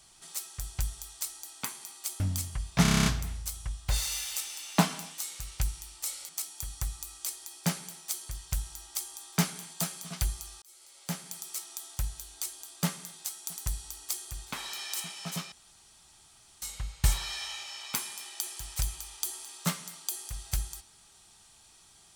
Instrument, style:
drum kit, rock